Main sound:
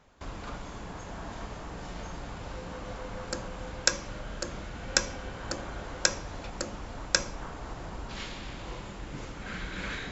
valve